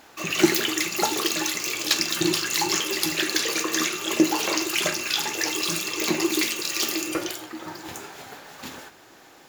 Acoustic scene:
restroom